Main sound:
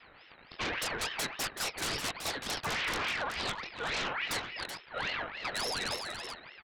laughter